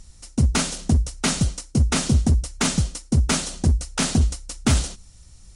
pants loop
loop beat drum
drum, loop